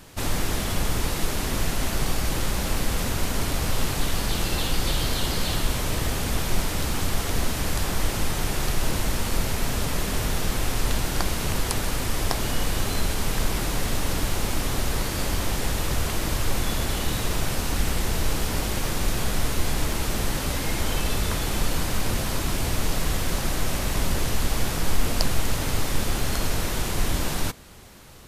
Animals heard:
Hermit Thrush, Ovenbird